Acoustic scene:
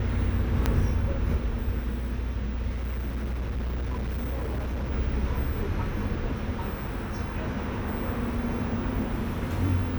bus